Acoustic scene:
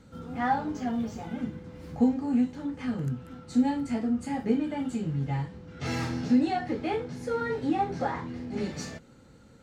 bus